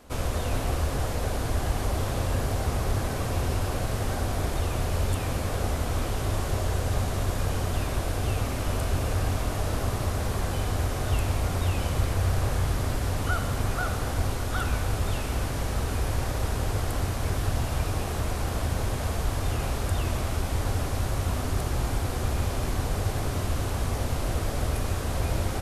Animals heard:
American Crow